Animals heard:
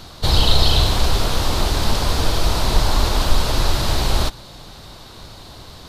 Mourning Warbler